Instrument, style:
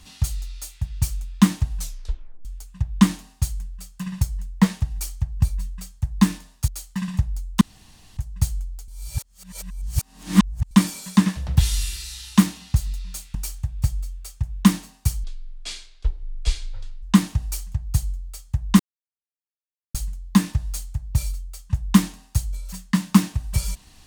drum kit, hiphop